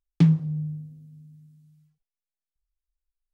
High Tom Of God Wet 002
drum, drumset, high, kit, pack, realistic, set, tom